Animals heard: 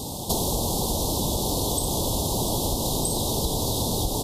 Ovenbird